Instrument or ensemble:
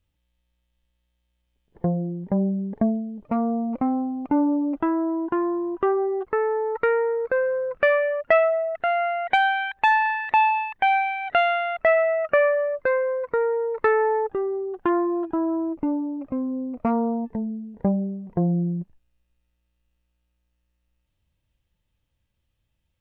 electric guitar